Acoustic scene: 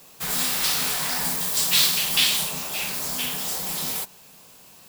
restroom